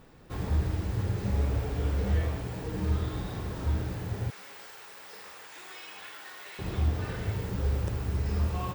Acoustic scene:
cafe